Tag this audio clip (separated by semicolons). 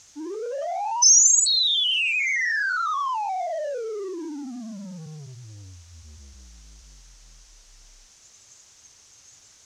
noise; filter; distorted-sweep; deep